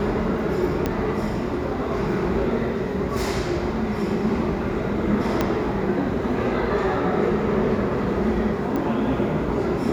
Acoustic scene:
restaurant